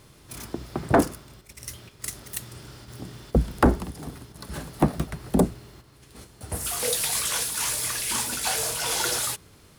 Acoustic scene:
kitchen